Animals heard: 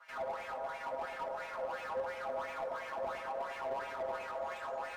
Blackburnian Warbler, Hermit Thrush